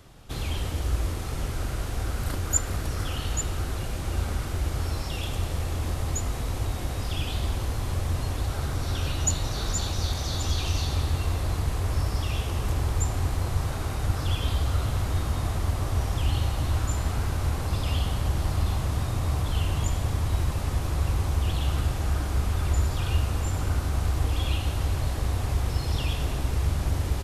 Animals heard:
American Crow, Black-capped Chickadee, Ovenbird, Red-eyed Vireo